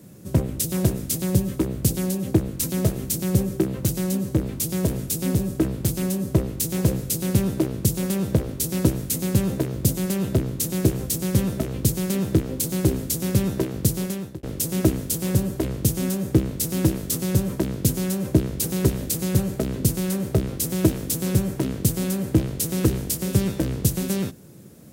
Kick and Acid Bass Loop.
Sylenth1 synth.
Drum, Bass, Stab, Kick, House, Electro, Loop, Open, Electric-Dance-Music, Synth, original, Hi-Hats